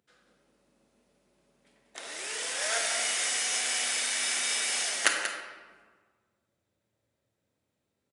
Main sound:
power drill